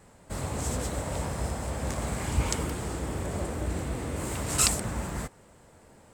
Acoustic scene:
residential area